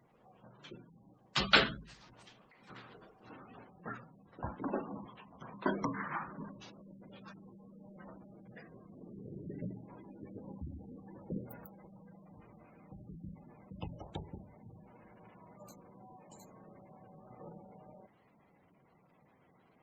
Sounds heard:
door open close, footsteps, keyboard typing, window open close